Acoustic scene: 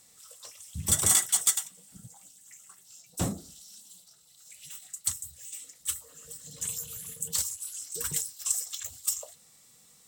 kitchen